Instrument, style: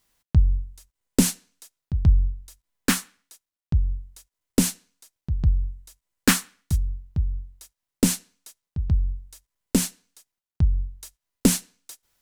drum kit, hiphop